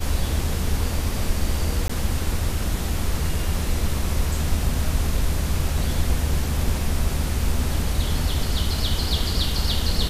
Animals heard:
Black-throated Green Warbler, Hermit Thrush, Ovenbird, Yellow-bellied Flycatcher